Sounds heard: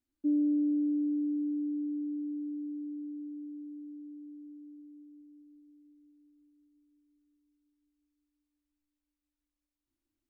piano, keyboard (musical), musical instrument, music